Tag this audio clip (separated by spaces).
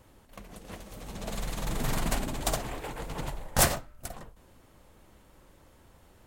open opening shutter